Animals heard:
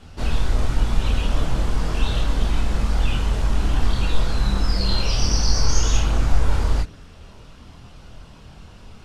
Black-throated Blue Warbler, Red-eyed Vireo